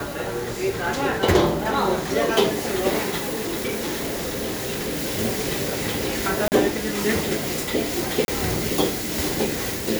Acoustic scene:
restaurant